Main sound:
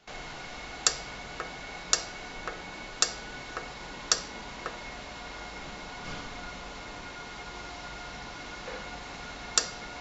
valve